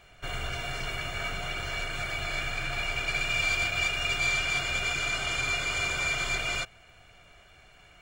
baby birth showerkillextended
Demonic forces from another dimension try to break through to our world through the shower in the hospital room... or it's a crappy plumbing job.
field-recording, hospital, maternity